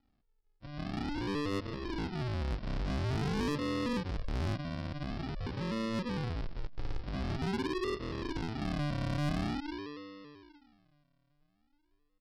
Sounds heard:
bowed string instrument, musical instrument, music